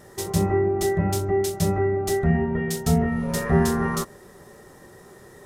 There's Moos and drums and piano in this music.
Fianlized version available too.
Cheers!